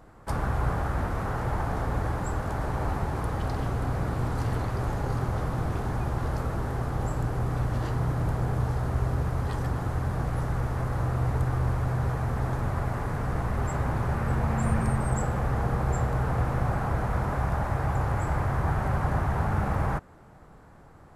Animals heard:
Black-capped Chickadee, unidentified bird